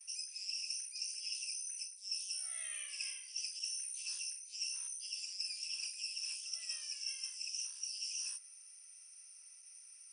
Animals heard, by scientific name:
Dendropsophus minutus, Leptodactylus podicipinus, Physalaemus albonotatus, Scinax fuscovarius